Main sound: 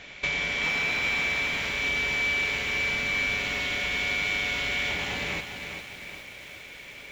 pump